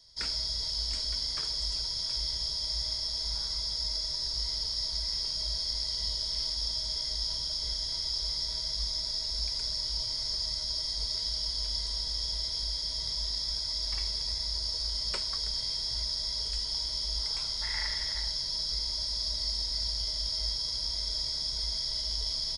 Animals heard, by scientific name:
Boana albopunctata